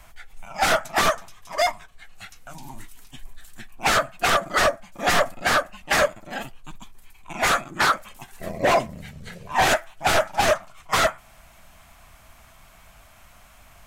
Dog Bark
Barking of dog
Barking-dog, Bark, Dog